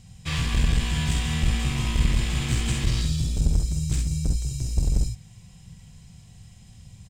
Loop created with Voyetra Record Producer with sounds from my KC Drums and guitar sample packs. Tempo is 170 BPM.